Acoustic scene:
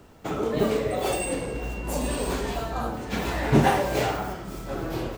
cafe